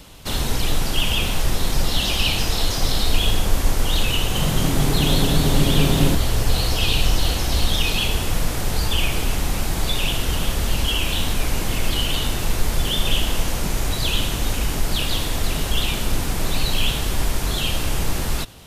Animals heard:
Ovenbird, Red-eyed Vireo